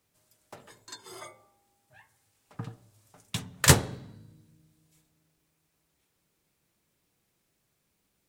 20x12x29 - Microwave Perc 01
The sound of opening microwave door, putting a cup into the microwave, turning it on, beeping when finished, opening door, then removing cup and then closing door